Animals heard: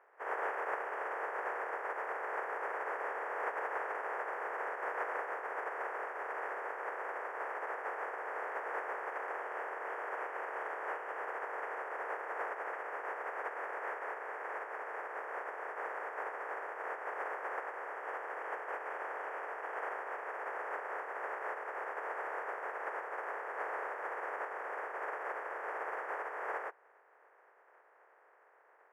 Common Grackle, Red-winged Blackbird, Scarlet Tanager